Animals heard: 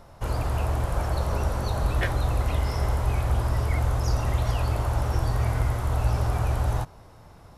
Gray Catbird